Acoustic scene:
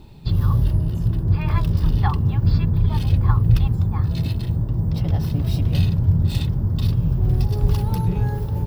car